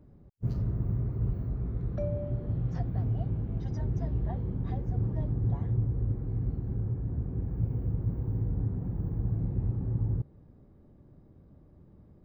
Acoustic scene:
car